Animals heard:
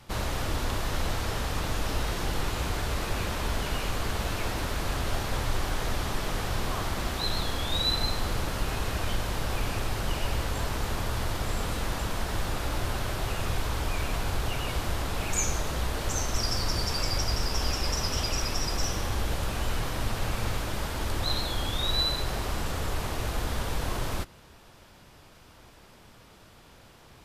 American Robin, Eastern Chipmunk, Eastern Wood pewee